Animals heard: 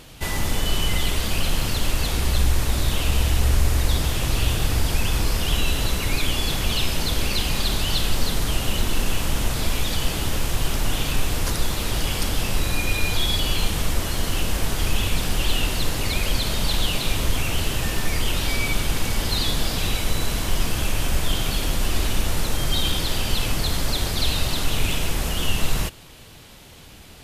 Black-throated Green Warbler, Blue-headed Vireo, Hermit Thrush, Ovenbird, Scarlet Tanager